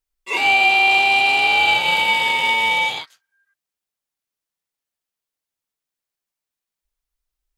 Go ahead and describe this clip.
1. of 4 Monster Screams (Dry and with Reverb)
Monster Scream 1 DRY